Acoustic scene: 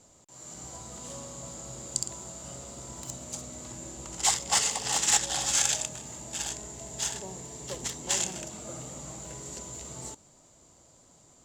cafe